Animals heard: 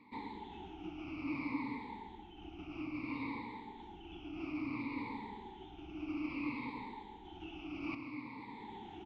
Red-eyed Vireo